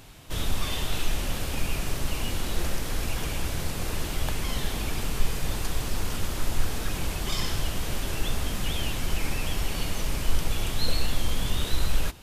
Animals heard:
American Robin, Eastern Wood pewee, Red-eyed Vireo, Scarlet Tanager, Yellow-bellied Sapsucker